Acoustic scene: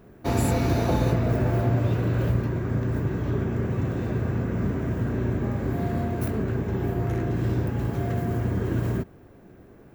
subway